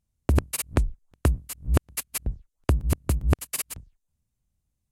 7 drumloops created with korg monotron @ recorded with ableton!